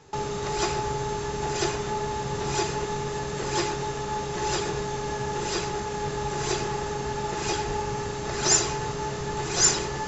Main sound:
slide rail